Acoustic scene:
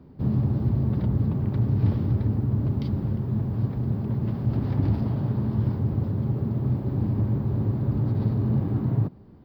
car